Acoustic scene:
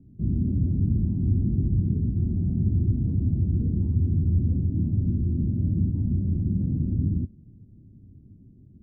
subway